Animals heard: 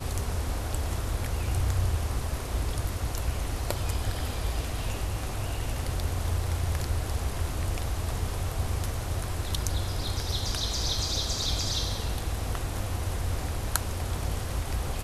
Ovenbird